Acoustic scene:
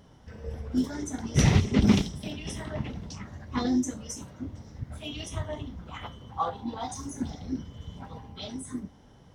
bus